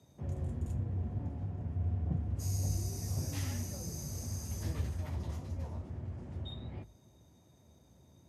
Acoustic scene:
bus